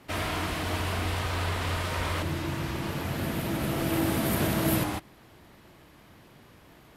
Rodovia 262 Minas Gerais
Posto de paragem de ônibus, carretas e caminhões.
** Acidentalmente deixei o AGC (Automatic gain control) ativado. É possível perceber pequenas variações de volume no waveform. Sorry!
Gravado com celular Samsung Galaxy usando o App "Tape Machine Lite".
(Recorded with Samsung Galaxy using "Tape Machine" App for Android)
16 bit
Mono